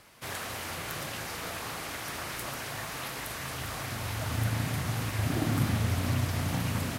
2 minutes record of rain. Used a TASCAM DR-05 digital audio recorder.